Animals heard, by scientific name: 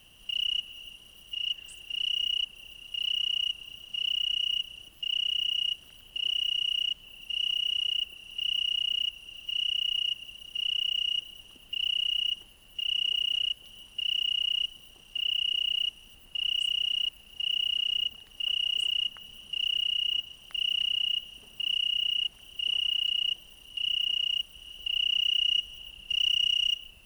Oecanthus pellucens